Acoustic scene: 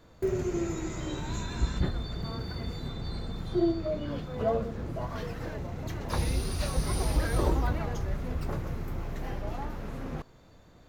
subway